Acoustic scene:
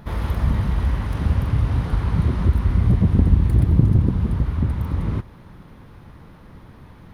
street